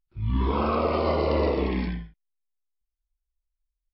Scary monster roar.
growl, noise, roar, scary